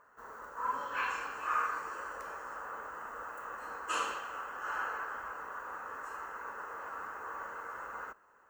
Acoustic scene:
elevator